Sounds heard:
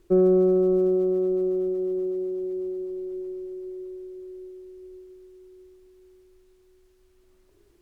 guitar, plucked string instrument, musical instrument, music